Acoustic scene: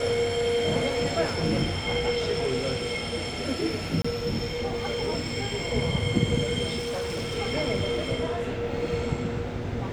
subway